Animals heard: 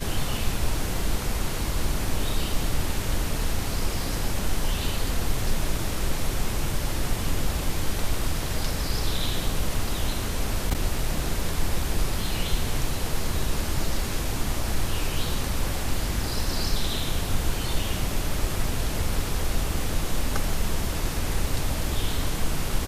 Mourning Warbler, Red-eyed Vireo